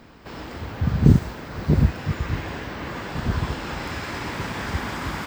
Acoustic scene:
street